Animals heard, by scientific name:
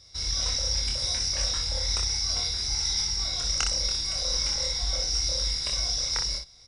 Boana lundii, Dendropsophus cruzi, Physalaemus cuvieri